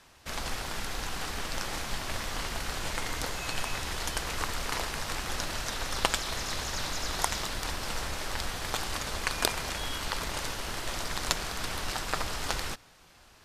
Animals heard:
Hermit Thrush, Ovenbird